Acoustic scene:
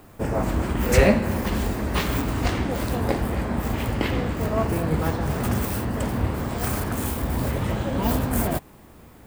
residential area